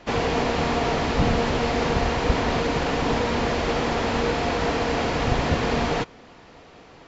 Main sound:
fan